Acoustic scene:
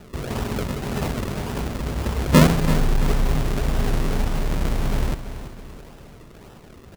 elevator